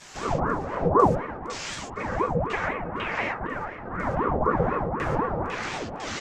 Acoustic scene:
restroom